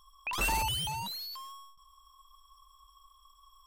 SFX Powerup 36
8-bit retro chipsound chip 8bit chiptune powerup video-game
8-bit, 8bit, chip, chipsound, chiptune, powerup, retro, video-game